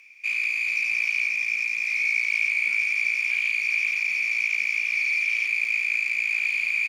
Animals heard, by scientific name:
Gryllotalpa africana